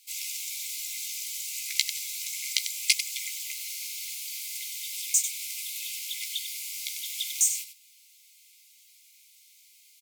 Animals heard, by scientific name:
Isophya rhodopensis